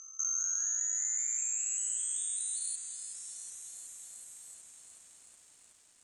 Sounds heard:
wind chime, percussion, chime, bell, musical instrument, music